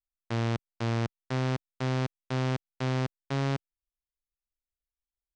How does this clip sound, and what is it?
Dance Bass
I hope this is usable.
FL Studio 12 -> Harmor -> Default.
Tempo: 120bpm.
bass, dance, electro, electronic, harmor, loop, synth